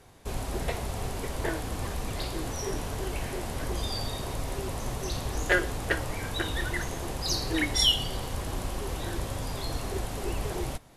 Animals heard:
Gray Catbird